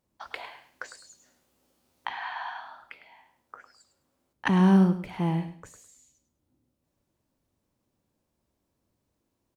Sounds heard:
whispering, human voice